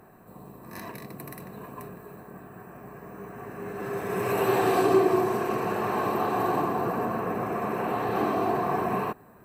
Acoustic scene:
street